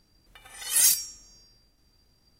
metal-blade-friction-3
metal metallic blade friction slide